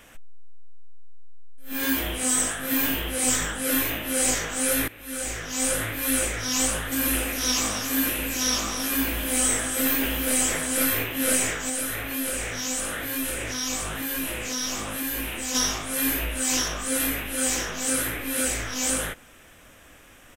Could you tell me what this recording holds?
FactoryFusionator 4: Machinery used to mfg transportation pods for the SynGlybits.